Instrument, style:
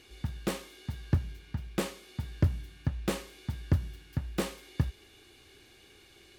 drum kit, rock